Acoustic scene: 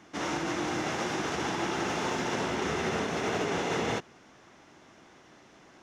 subway station